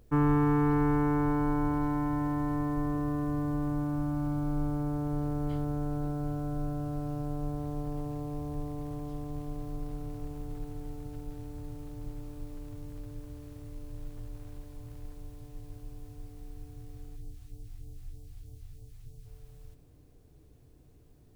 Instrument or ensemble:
grand piano